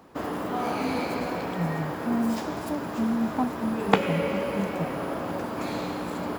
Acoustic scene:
subway station